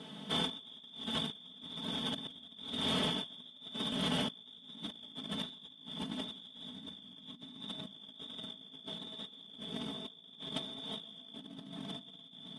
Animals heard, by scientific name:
Oecanthus pellucens